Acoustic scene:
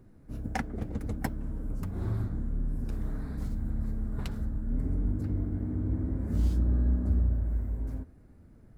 car